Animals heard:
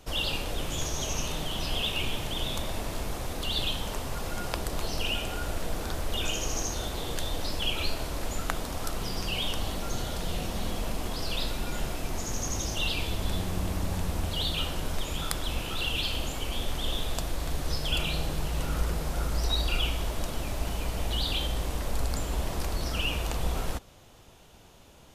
American Crow, Black-capped Chickadee, Blue Jay, Red-eyed Vireo, Rose-breasted Grosbeak